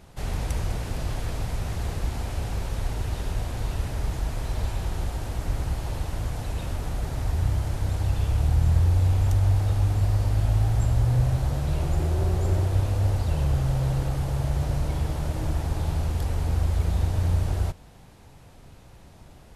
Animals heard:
Black-capped Chickadee, Red-eyed Vireo